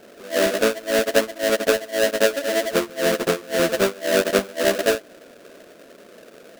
Created with a miniKorg for the Dutch Holly song Outlaw (Makin' the Scene)